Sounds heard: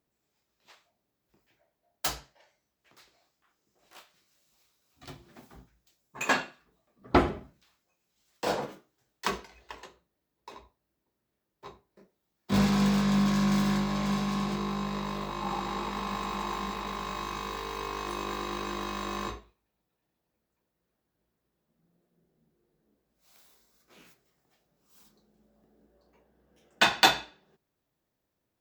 coffee machine, cutlery dishes, light switch